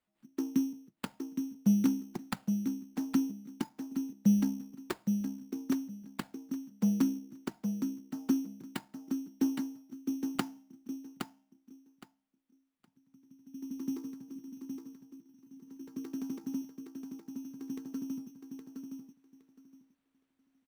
Congas simple groove 1
Some bars of conga beats, stereo separated conga and quinto, close miked. A few rolls also.
pop, beat, conga, congas, salsa